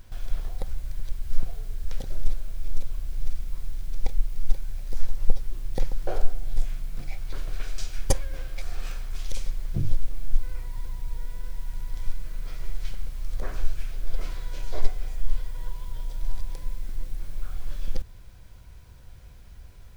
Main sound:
mosquito